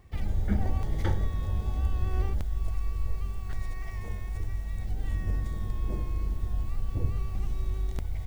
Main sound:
mosquito